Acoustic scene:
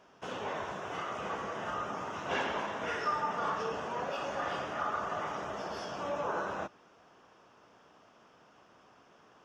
subway station